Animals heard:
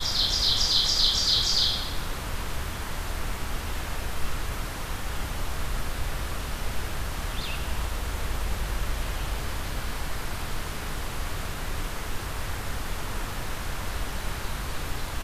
Ovenbird, Red-eyed Vireo